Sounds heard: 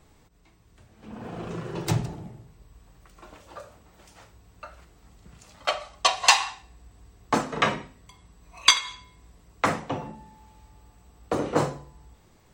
cutlery dishes, wardrobe drawer open close